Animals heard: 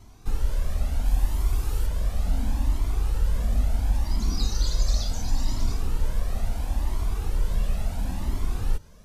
Nashville Warbler, Red-eyed Vireo